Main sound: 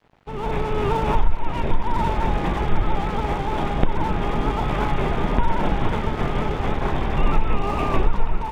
mosquito